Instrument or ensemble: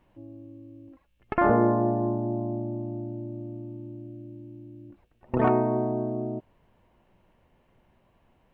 electric guitar